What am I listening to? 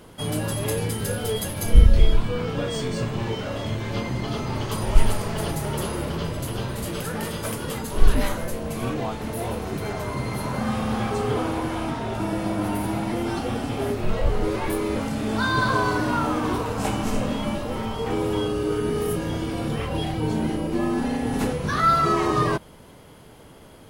Sounds of an arcade on the boardwalk in Cape May, New Jersey.
video-games, slot-machines, videogames, h4n, arcade, slots, games